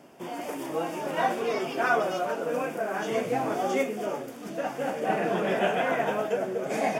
indigenous village small crowd gathered under big hut for meeting families children light walla and windy trees right sometimes spanish voices Colombia 2016
crowd, hut